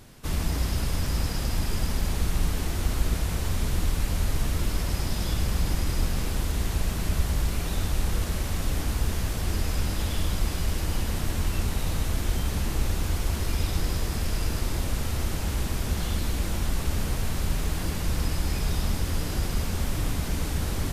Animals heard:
Blue-headed Vireo, Dark-eyed Junco